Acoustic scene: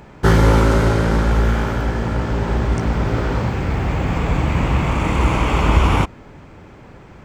street